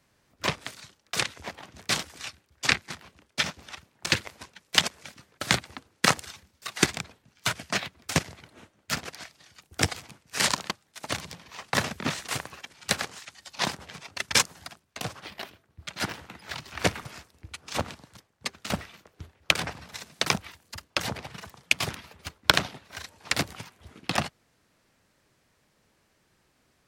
footsteps snowshoes old wood1 very packed path clacky
packed, old, wood, footsteps